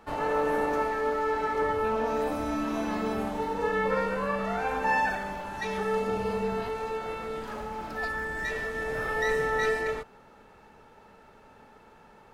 audience-orchestra-warmup
Orchestra warming up and crowd noise before a high school musical
ambient, talking, highschool, concert, crowd, musical, audience, warmup, tuning, orchestra, people